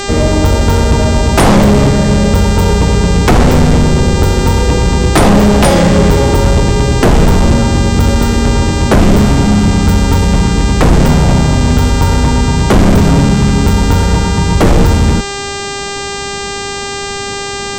Electronic Cinematic Music
Action, Beat, Cinematic, Dark, Delay, Drone, Electric, Keys, Music, Sci-Fi, Techno